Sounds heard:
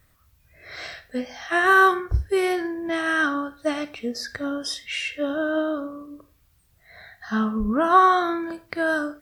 female singing, singing, human voice